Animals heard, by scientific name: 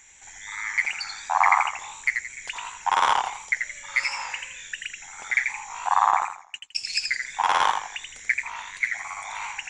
Dendropsophus minutus, Dendropsophus nanus, Leptodactylus podicipinus, Phyllomedusa sauvagii, Physalaemus albonotatus, Pithecopus azureus, Scinax fuscovarius